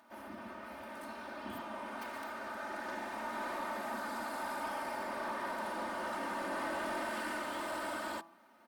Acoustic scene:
residential area